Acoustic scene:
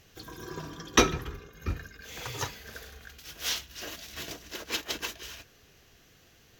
kitchen